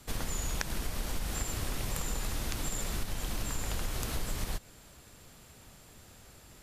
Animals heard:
Brown Creeper